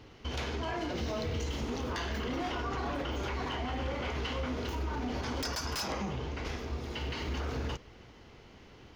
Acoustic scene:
restaurant